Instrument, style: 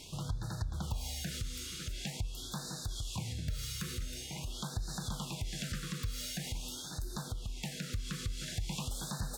drum kit, afrobeat